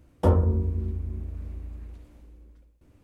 Metal container 3 loud
A hit on a metal container
container, hit, loud, Metal